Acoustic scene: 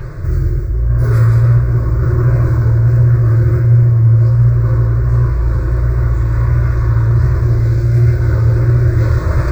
elevator